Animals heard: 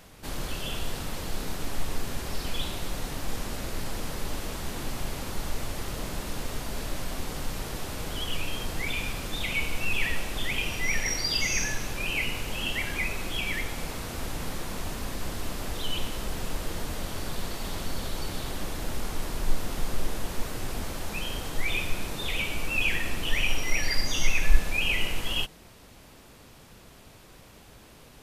Black-throated Green Warbler, Ovenbird, Red-eyed Vireo, Rose-breasted Grosbeak